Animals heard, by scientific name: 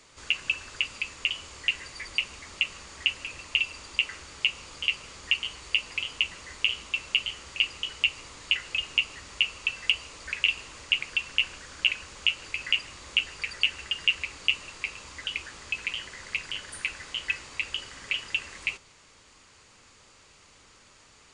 Boana bischoffi, Sphaenorhynchus surdus